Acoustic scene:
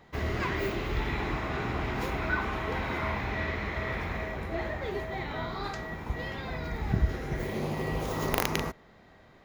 residential area